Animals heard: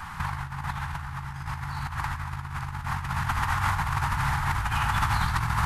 unidentified bird